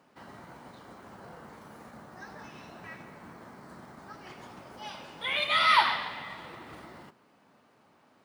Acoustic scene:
park